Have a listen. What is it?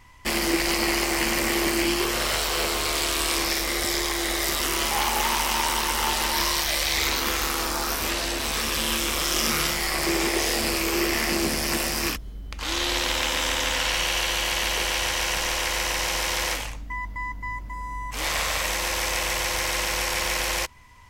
electric toothbrush
electric, toothbrush, motor